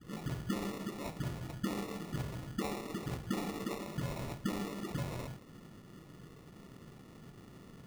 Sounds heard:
drum, drum kit, percussion, musical instrument, music